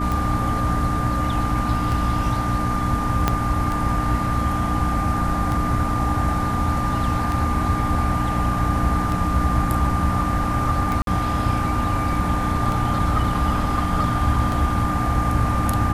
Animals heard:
Canada Goose